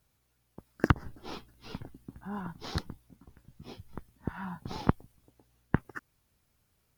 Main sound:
sniff